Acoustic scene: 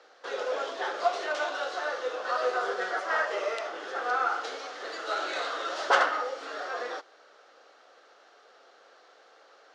crowded indoor